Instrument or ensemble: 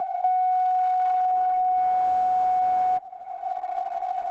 clarinet in bb